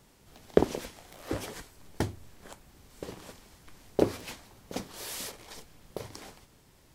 lino 15b darkshoes shuffle threshold
Shuffling on linoleum: dark shoes. Recorded with a ZOOM H2 in a basement of a house, normalized with Audacity.
footsteps, step, steps